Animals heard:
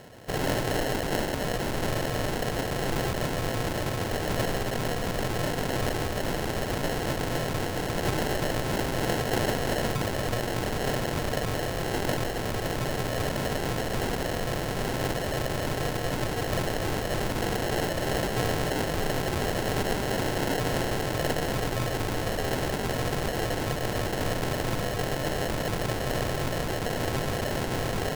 Ovenbird, Red-eyed Vireo